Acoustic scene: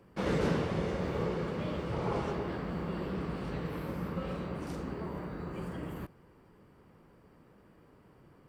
subway station